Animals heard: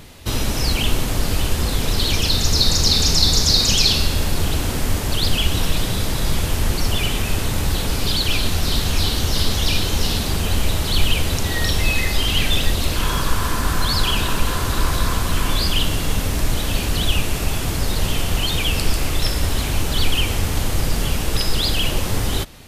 Hermit Thrush, Ovenbird, Red-eyed Vireo, Yellow-bellied Sapsucker